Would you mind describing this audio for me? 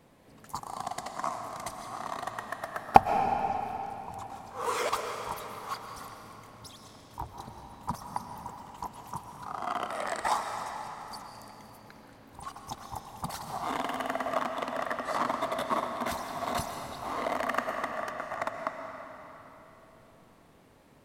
PHOEBE WITH RAQUETBALL 2
My dog chewing on a raquetball.
ball, creepy, dog, pop, rubber, rubber-ball, squeek, weird